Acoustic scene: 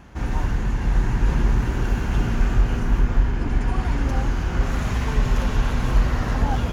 car